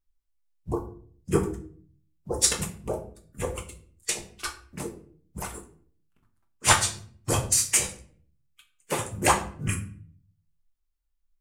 Just want some justice for insectoids. Did a couple more insectoid speeches. This one is normal, the other has reverses in it to sound scarier.
•√π÷¶∆°^